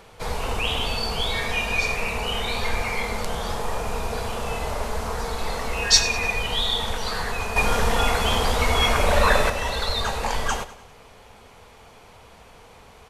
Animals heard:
Hawaii Amakihi, Red-billed Leiothrix